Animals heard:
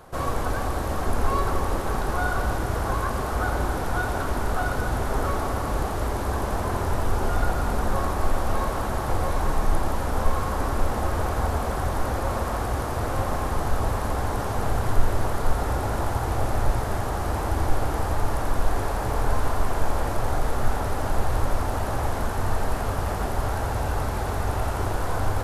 Canada Goose